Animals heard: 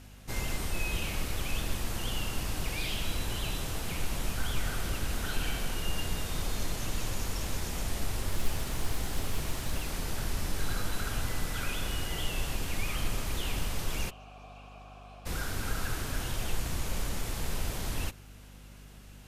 American Crow, Black-throated Green Warbler, Blackburnian Warbler, Hermit Thrush, Red-eyed Vireo, Scarlet Tanager